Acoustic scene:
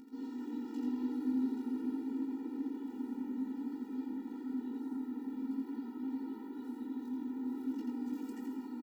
car